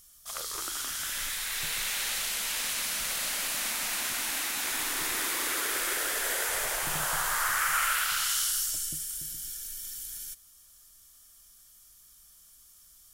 Remplissage d'un verre de cidre "la bolée de Paimpol", dégustation sur l'île d'Ouessant.
Les commentaires sont aussi les bienvenus :-)
Breton cider on the Ouessant Island in France.
Want to support this sound project?
Many many thanks
boisson, bretagne, breton, cider, cidre, drink, field-recording